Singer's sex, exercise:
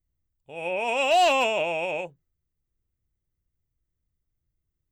male, arpeggios